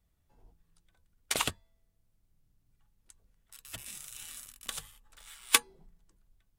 A Medium format camera. Shutter relase at a 15th 30th and 60th of a second.